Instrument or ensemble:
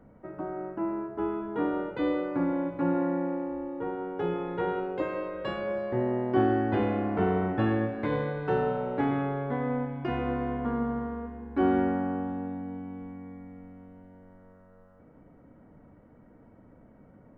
solo piano